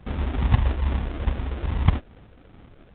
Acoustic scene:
residential area